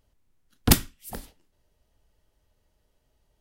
Book Drop - 4
Dropping a book
slam, closing, magazine, paper, close, drop, library, impact, bang, crash, newspaper, reading, thud, book, read